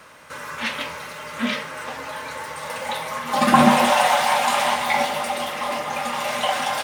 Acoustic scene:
restroom